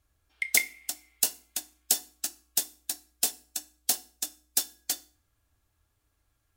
14 drum mix(8) aL
Modern Roots Reggae 14 090 Bmin A Samples